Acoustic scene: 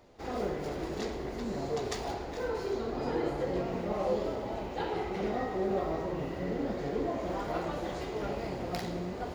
crowded indoor